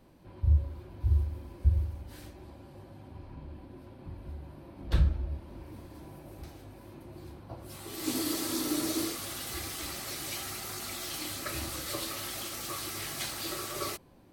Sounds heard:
door open close, footsteps, running water